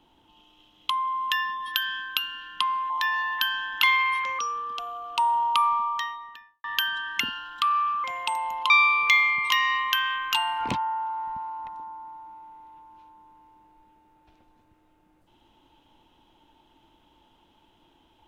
glockenspiel (made by "Sankyo, Japan") playing "Jingle bells")
jingle-bells, glockenspiel